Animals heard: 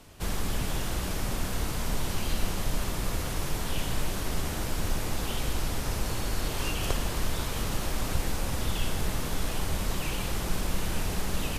Black-throated Green Warbler, Red-eyed Vireo